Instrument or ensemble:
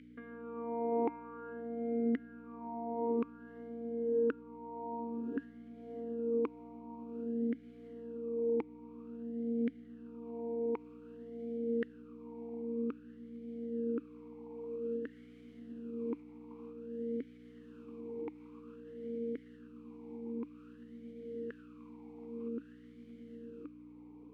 grand piano